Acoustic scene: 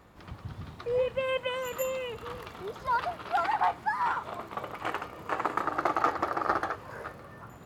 residential area